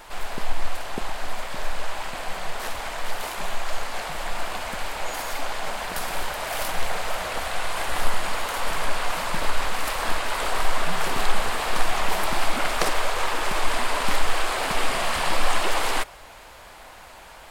A walk / Paseo
Awaking in the nature, walking with my dog, discovering our footstep sounds on different ground… then the river, the water… birds beginning chanting and an old truck sounds far away.
Despertando en la naturaleza, dando un paseo con mi perro, descubriendo el sonido que producen nuestros pasos en distintos suelos… entonces llegamos al río, el agua… los pájaros comienzan a cantar y el sonido de un viejo camión se oye en la lejanía
Recorder: Tascam DR40 (internal mics – XY position – with windshield)
campo, pasos, naturaleza, tascam-Dr-40, phonography, montaa, cazorla, footsteps, walk, perro, nature, dog, paseo, field-recording, recorder